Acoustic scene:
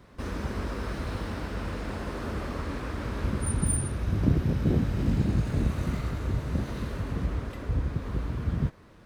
street